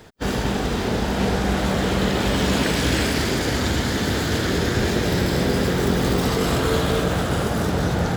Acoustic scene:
street